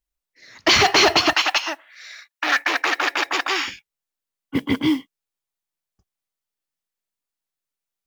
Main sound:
cough